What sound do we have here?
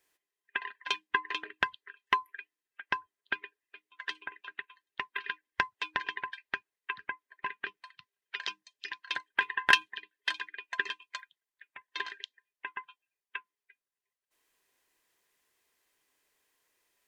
Rain flower bowl [Processed]
Recorded with a Hydrophone and a MixPre-6.
Heavily denoised in RX.
hydrophone, rain, recording